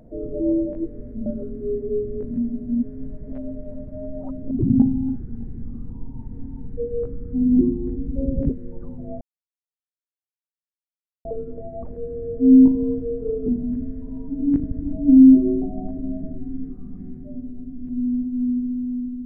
ERH p1.2o2bb12 14 alien sounds lostlaboratory-rwrk
remix of "p1.2o2bb12_14_alien_sounds" added by ERH (see remix link above)
slow down, edits, vocode, filter, reverb, delay, and gently compression
film, sky, atmosphere, reverb, sci-fi, creepy, alien, astral, deep, score, processed, dark, illbient, pad, granular, delay, backgroung, filter, galaxy, ambient, air, fx, electro, effect, abstract, ambience, outher, remix, psychedelic, floating